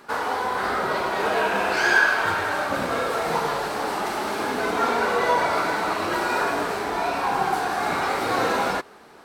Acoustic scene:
crowded indoor